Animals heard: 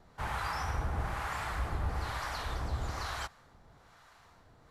Gray Catbird, Ovenbird